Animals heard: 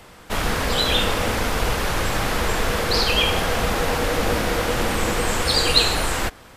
Blackburnian Warbler, Red-eyed Vireo